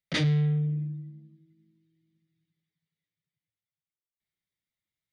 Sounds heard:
guitar, plucked string instrument, musical instrument, music